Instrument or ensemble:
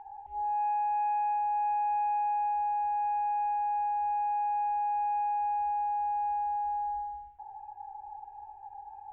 alto saxophone